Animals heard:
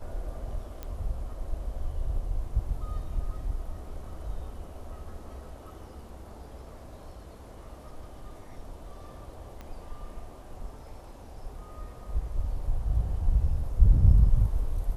Canada Goose